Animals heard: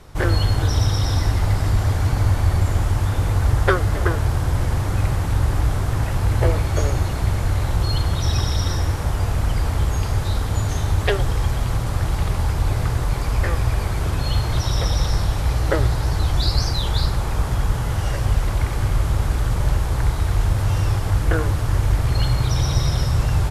American Robin, Common Yellowthroat, Eastern Towhee, Gray Catbird, Song Sparrow